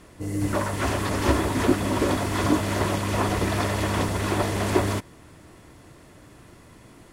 Clip of a washing machine doing its work, recorded with zoom h4n